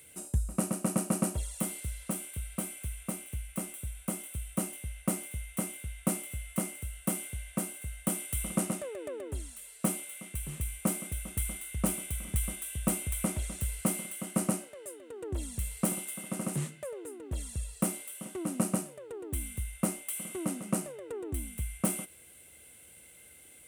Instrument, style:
drum kit, rock